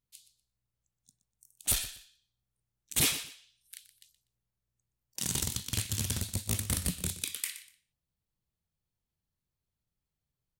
duck tape stretch
The sound of duck tape being pulled off the roll
crunch, duck-tape, rip, rubber, squeak, sticky, stretch, tape